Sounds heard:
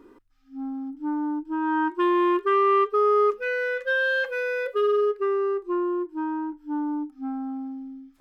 wind instrument and woodwind instrument, musical instrument, music